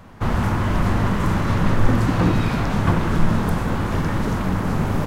under footbridge near barton springs 08232013
sitting in a canoe underneath the footbridge just downstream from barton springs around dusk